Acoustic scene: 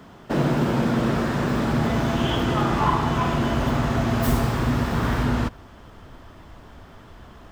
subway station